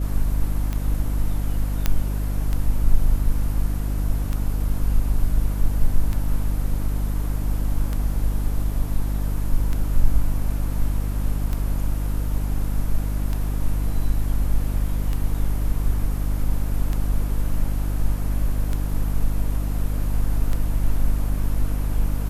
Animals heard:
Rock Wren, White-crowned Sparrow, unidentified bird